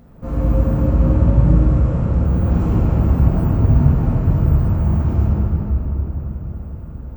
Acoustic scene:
bus